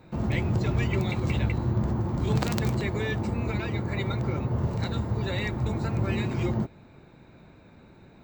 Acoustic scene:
car